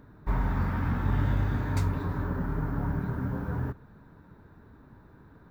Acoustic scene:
street